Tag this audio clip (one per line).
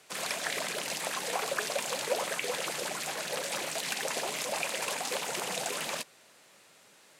field-recording
fountain
sevilla
splashing
water